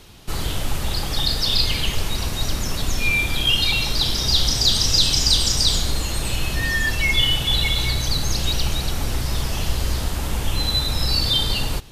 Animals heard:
Black-and-white Warbler, Chestnut-sided Warbler, Hermit Thrush, Indigo Bunting, Mourning Warbler, Ovenbird, Red-eyed Vireo